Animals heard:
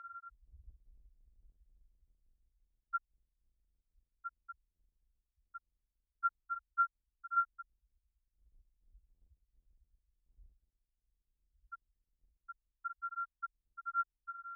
Erckel's Francolin, Hawaii Amakihi